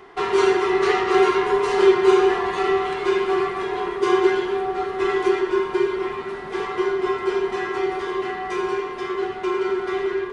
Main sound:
cowbell